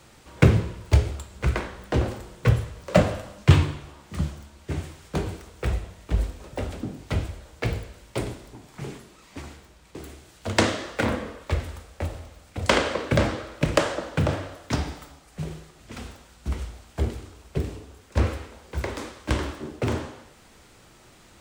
Walking up wooden stairs in cement hallway
walking up a wooden staircase with turns in a concrete stairwell Recorded with iPhone 12
footsteps, stairs, steps, walk, walking